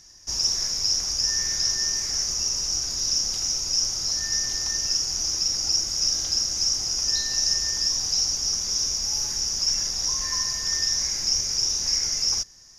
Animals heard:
Gray Antbird, Purple-throated Fruitcrow, Screaming Piha